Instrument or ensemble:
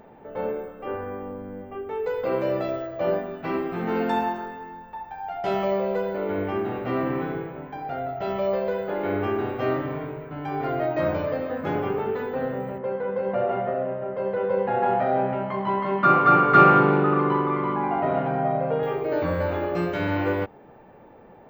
solo piano